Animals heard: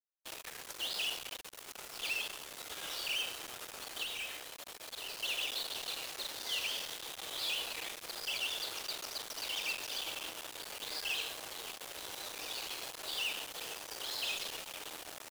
Chestnut-sided Warbler, Ovenbird, Red-eyed Vireo